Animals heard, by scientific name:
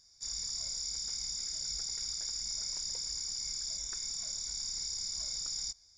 Physalaemus cuvieri